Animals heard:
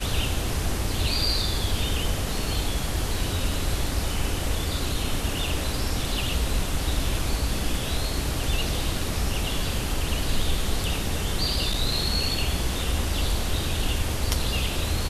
Eastern Wood-Pewee, Red-eyed Vireo